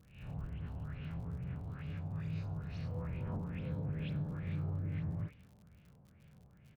bat house
A bat trapped in my home for a while
bat, home, night